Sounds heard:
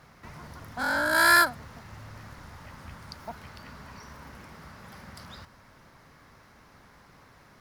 bird, fowl, wild animals, animal, livestock and farm animals and working animals